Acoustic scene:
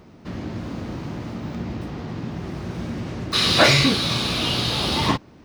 subway